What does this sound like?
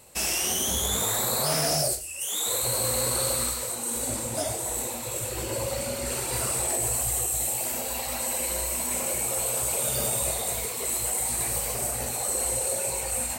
Flying a quad copter indoors. Recorded on a Wileyfox Storm phone. About 20 seconds in, some card is ingested into the rotor blades resulting in a crash.